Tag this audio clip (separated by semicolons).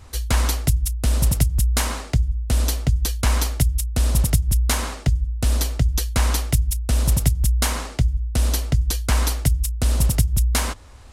bass; beat; dance; drum; dubstep; electro; electronic; loop; loopable; realistic; remix; synth; tamax; techno; trance